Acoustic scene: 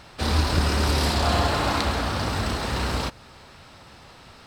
street